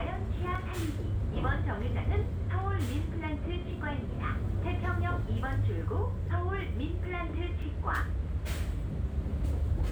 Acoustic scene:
bus